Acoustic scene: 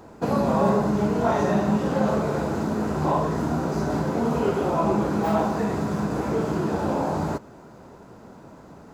restaurant